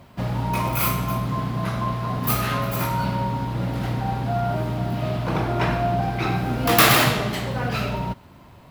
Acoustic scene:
crowded indoor